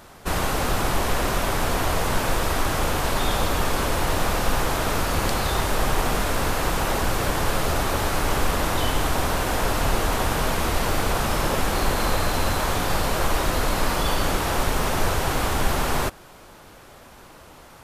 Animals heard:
Black-throated Blue Warbler, Blue-headed Vireo